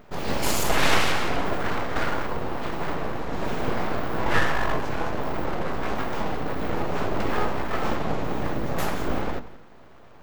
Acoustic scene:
cafe